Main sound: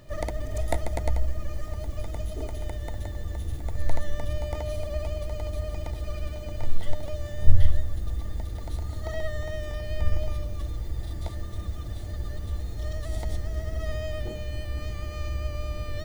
mosquito